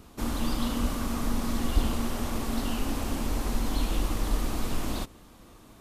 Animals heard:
Red-eyed Vireo